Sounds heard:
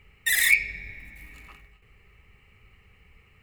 screech